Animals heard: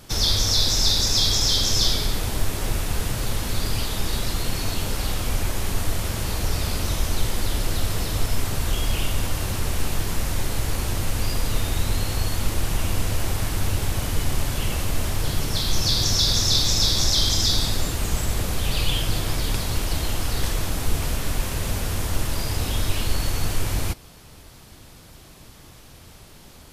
Black-throated Blue Warbler, Black-throated Green Warbler, Blackburnian Warbler, Eastern Wood pewee, Ovenbird, Red-eyed Vireo